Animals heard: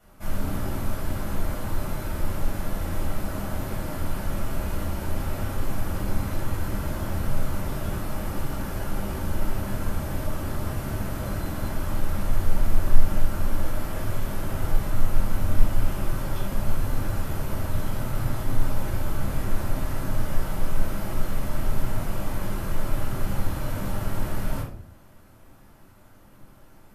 White-crowned Sparrow, unidentified bird